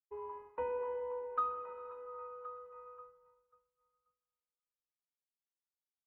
Mellow piano phrase, part of Piano moods pack.